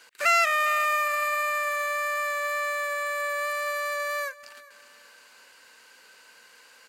Party Pack, Horn Coil 01, Long, 01
Blowing a party horn with a plastic folding coil for a long time. A sound from one of my recent SFX libraries, "Party Pack".
An example of how you might credit is by putting this in the description/credits:
And for more awesome sounds, do please check out the full library or my SFX store.
The sound was recorded using a "Zoom H6 (XY) recorder" and "Rode NTG2" microphone on 7th June 2019.
trumpet, coil, blower, plastic, pack, horns, party, horn